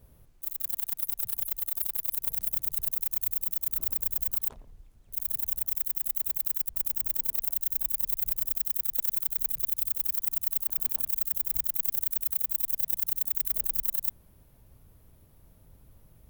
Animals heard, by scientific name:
Broughtonia domogledi